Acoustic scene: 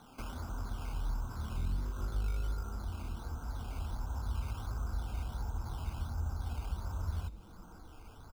street